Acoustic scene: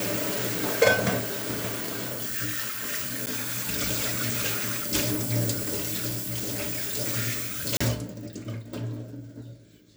kitchen